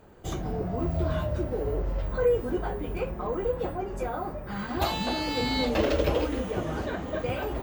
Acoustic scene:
bus